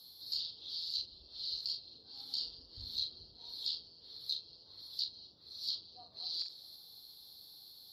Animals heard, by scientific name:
Cyclochila australasiae